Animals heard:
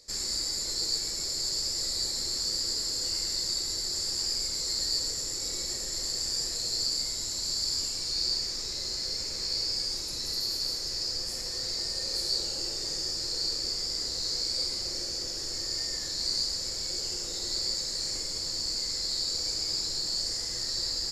Black-faced Antthrush, Hauxwell's Thrush, Long-billed Woodcreeper